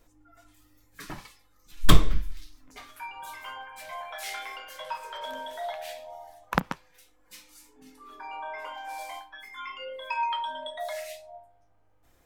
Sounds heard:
door open close, footsteps, phone ringing